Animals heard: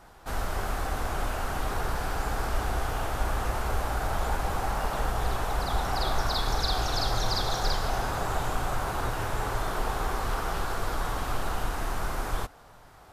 Ovenbird